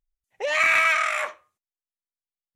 Grito Desconsolador s
man, Screaming, Scream